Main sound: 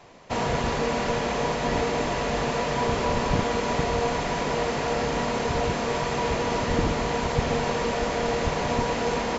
fan